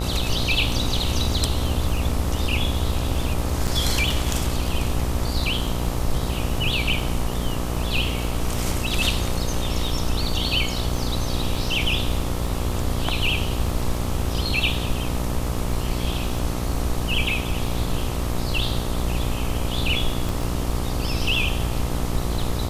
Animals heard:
Indigo Bunting, Ovenbird, Red-eyed Vireo